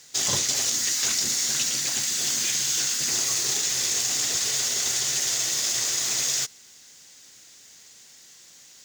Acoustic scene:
kitchen